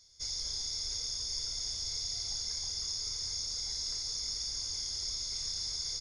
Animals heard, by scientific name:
Dendropsophus cruzi